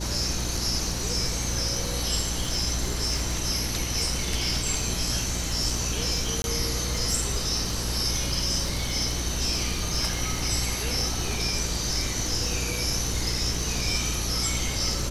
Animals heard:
Amazonian Motmot, Black-billed Thrush, Undulated Tinamou, White-winged Becard, unidentified bird